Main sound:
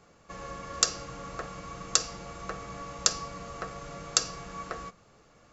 valve